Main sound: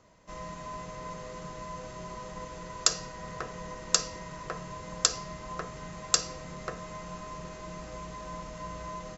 valve